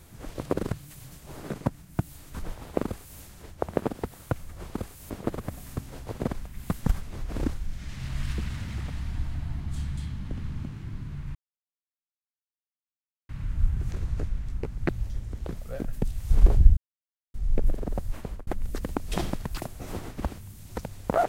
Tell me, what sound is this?
Snow Walinkg - B09h47m39s12feb2012
An unedited recording of me walking in the snow with leather shoes.
Recorded with a pair ofSE3 SE-Electronics and a Fostex FR-2LE.
foley, snow, snow-walking